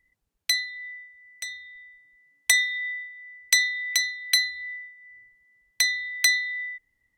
6-Clinking champagne glass
Clinking champagne glass
champagne, panska